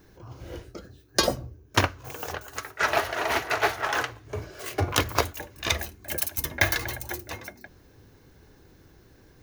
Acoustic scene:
kitchen